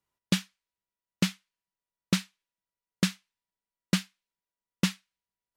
Tiptop SD 133
modular snare tiptop drum
drum, modular, snare, tiptop